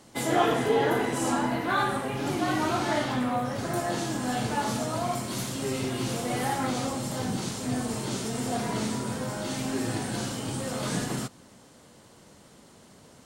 cafeteria Universitaria
A coolege coffee. sonido de una cafetería universitaria.
restaurant, coffee, cafeter, restaurante, a, cafe